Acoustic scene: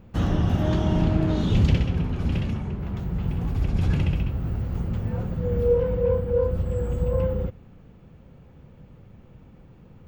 bus